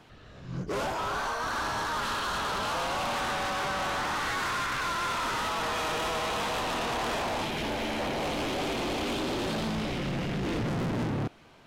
Just some layers of me making scary sounds with my voice(heavily distorted). From the creator of "Gears Of Destruction".
creepy, scream, horror, scary